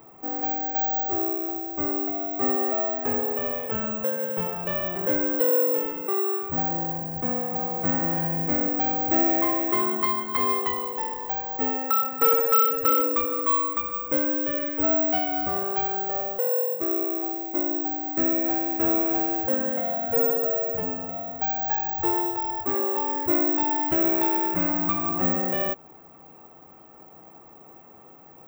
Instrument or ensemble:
solo piano